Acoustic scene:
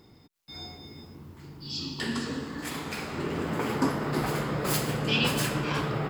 elevator